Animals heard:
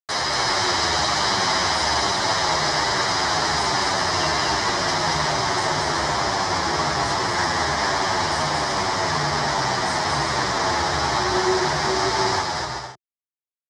American Robin, unidentified bird